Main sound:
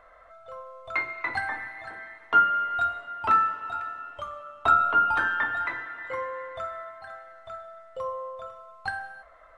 piano